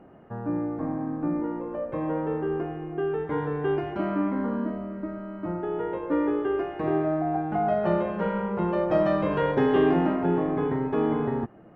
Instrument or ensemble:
solo piano